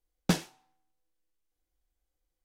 full 14" snare drum - double miked compressed and limited! Massive!!